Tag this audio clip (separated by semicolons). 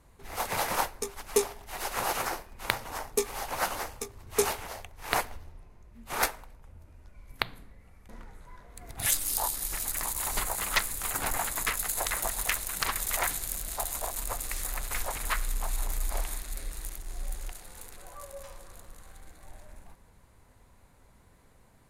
Belgium; CityRings; Composition; Soundscape; Stadspoortschool